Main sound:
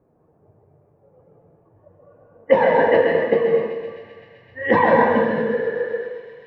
cough